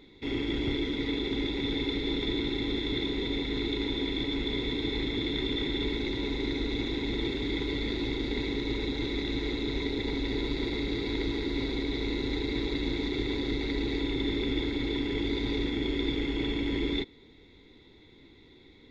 Using an automotive stethoscope on a power steering pump.
stethoscope, Power, steering